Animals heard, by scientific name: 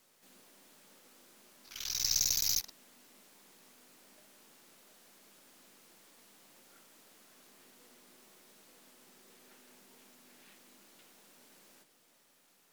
Chorthippus eisentrauti